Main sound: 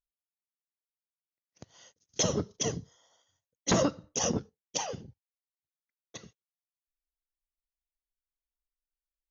cough